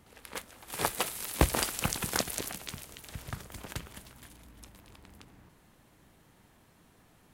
Pushing some gravel off a small hill
Pushing some gravel from the top of a small dirtpile.
Nice particles and distinctive stones rolling.
avalanche, dirt, dust, falling, gravel, hill, particles, stones